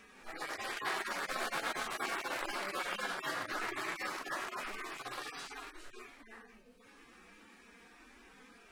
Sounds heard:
applause, human group actions